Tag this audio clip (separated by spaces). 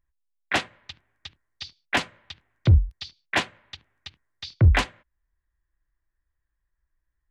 85-bpm beat beats bpm chill chill-drum Drum drum-line drum-loop drums for-producer hiphop lo-fi lofi lofi-drum lofi-drum-loop lofi-hiphop lofi-loop loop loops mellow music rap-beat sample-pack